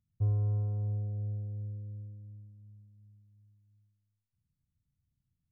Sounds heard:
bowed string instrument, musical instrument, music